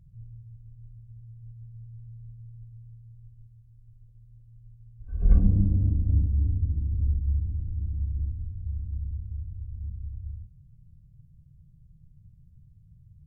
Contact Mic on Metalic Foldout Clothes Hanger 1
Contact mic recording of a large folding clothes hanger/dryer. Tapped and plucked on the stems for hanging clothes to create some weird drone and percussion sounds.
Recorded with a LOM Geofon contact microphone into a Sony PCM-A10 handheld recorder.
bass, clothes, contact-mic, contact-microphone, drone, dryer, geofon, hanger, home, household, laundry, lom, low-frequency, PCM-A10, perc, percussion, resonance, resonant, sony, sound-fx, washing, weird